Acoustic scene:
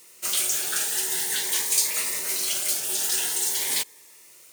restroom